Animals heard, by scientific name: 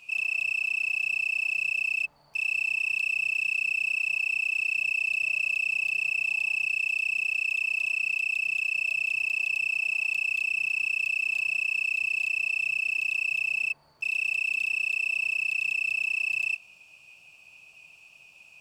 Oecanthus dulcisonans